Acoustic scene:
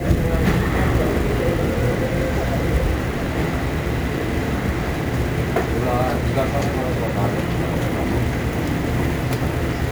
subway